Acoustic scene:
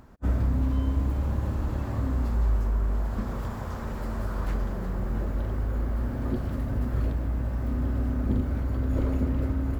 bus